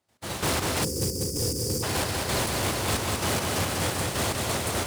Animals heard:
Orange-crowned Warbler